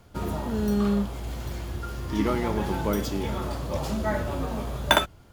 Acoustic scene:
restaurant